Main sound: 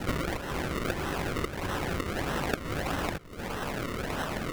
valve